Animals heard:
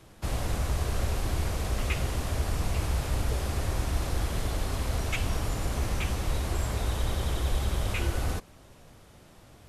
Common Grackle